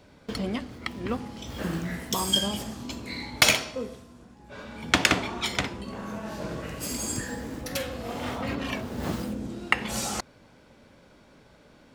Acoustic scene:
restaurant